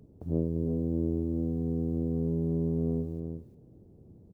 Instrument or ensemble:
bass tuba